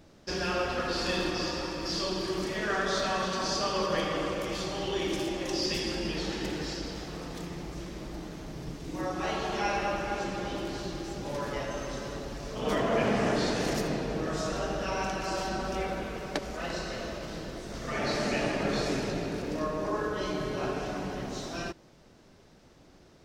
Israel basilica agoniae domini
Worship in the Church of All Nations, next to the garden of Gethsemane. Catholic, in English.
Recorded: 17-06-2013.
Format: Mono.
Device: Galaxy Nexus
Posted with permission